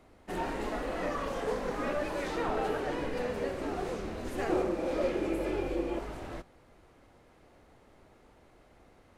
Traditional Farmers market in middle fall season in small town in produce section.